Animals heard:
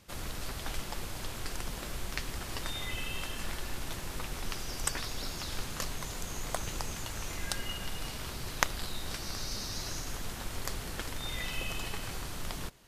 Black-and-white Warbler, Black-throated Blue Warbler, Chestnut-sided Warbler, Wood Thrush